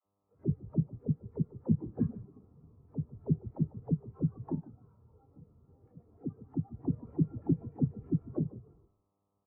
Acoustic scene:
kitchen